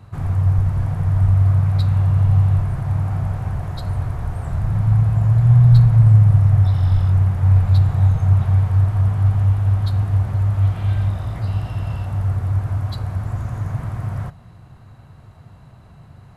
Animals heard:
Red-winged Blackbird, Tufted Titmouse